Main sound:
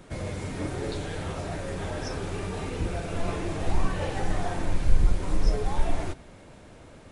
speech